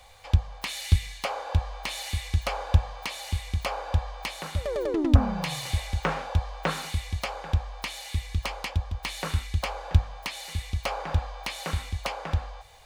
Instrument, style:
drum kit, rock